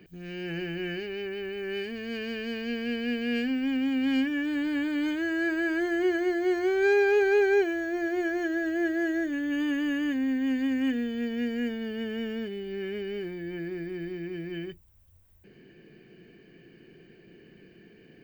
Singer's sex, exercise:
male, scales